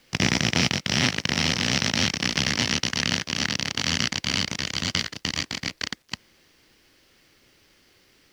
Creepy Shoe Sound
creepy, shoe